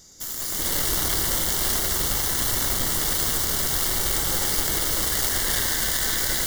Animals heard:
Hauxwell's Thrush, Screaming Piha, Solitary Black Cacique, Spot-winged Antshrike